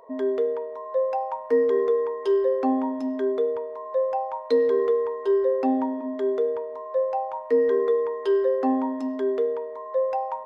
RMR Morphagene Reels 122220 Mallet Flux 01 80 BPM
A collection of 80 BPM samples for Morphagene using Native Instruments Mallet Flux.